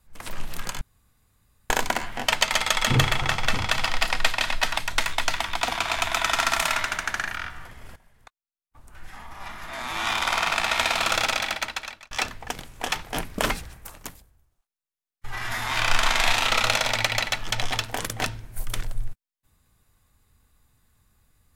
Creaky Door - Unprocessed
The sound of a creaky door, recorded with my Zoom H5.
ambiance, creepy, dark, door, eerie, field-recording, gate, goth, gothic, Halloween, haunted, horror, house, macabre, movie, sinister, spooky, stock, terror